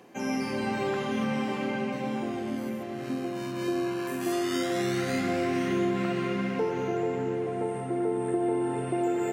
Time Is Running Out track with nice and warm sound. Track features piano and guitar. Space pad. Plugins Omnisphere. Ableton 9, 11 Midi Channels.BPM 103.